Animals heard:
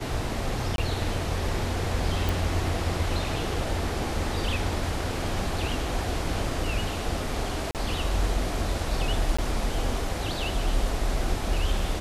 Red-eyed Vireo